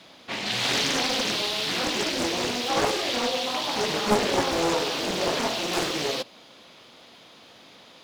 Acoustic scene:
cafe